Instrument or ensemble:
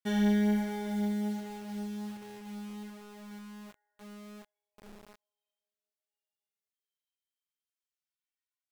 harpsichord